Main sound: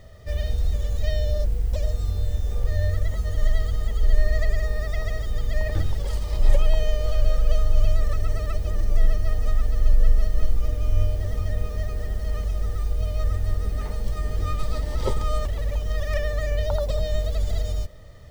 mosquito